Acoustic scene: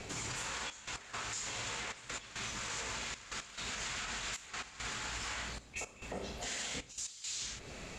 restroom